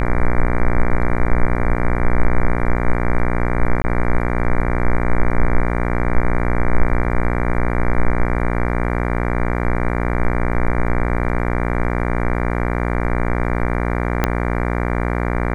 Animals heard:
Hawaiian Petrel